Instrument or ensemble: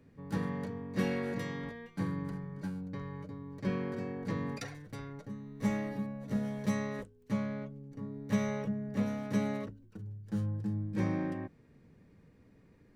acoustic guitar